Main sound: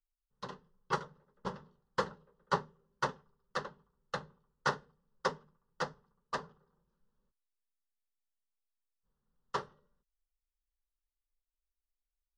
hammer